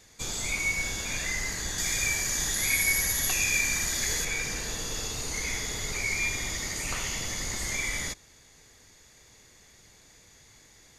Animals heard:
Amazonian Motmot, Cinnamon-throated Woodcreeper, White-necked Thrush